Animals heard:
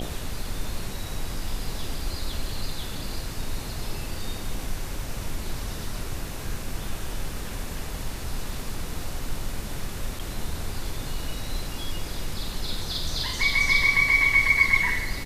Common Yellowthroat, Hermit Thrush, Ovenbird, Pileated Woodpecker, Red-eyed Vireo, Winter Wren